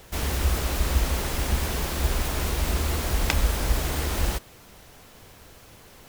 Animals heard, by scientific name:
Chorthippus acroleucus